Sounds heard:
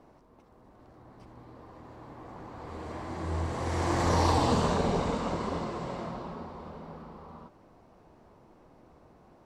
car passing by, motor vehicle (road), vehicle, car